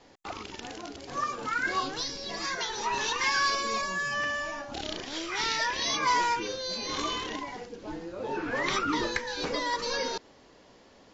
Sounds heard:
singing, human voice